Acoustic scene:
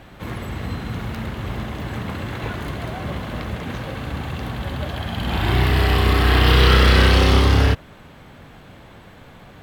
residential area